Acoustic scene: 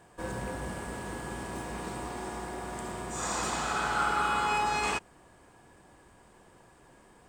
subway station